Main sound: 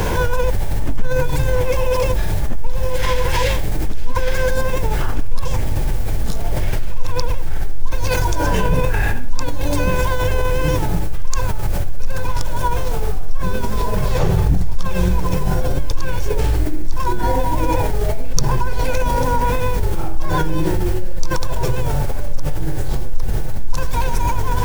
mosquito